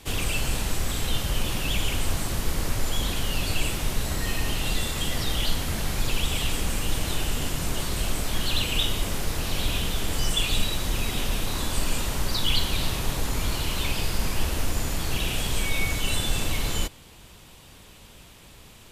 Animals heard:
Eastern Wood pewee, Hermit Thrush, Red-eyed Vireo